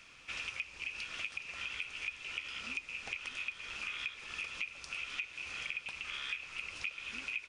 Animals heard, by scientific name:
Leptodactylus latrans, Scinax perereca, Sphaenorhynchus surdus